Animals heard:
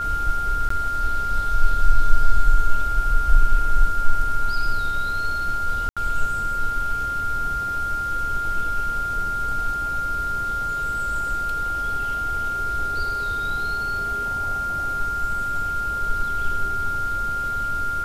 Bay-breasted Warbler, Eastern Wood pewee, Ovenbird